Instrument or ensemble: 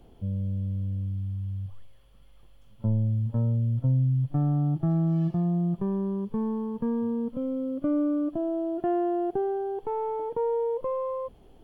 electric guitar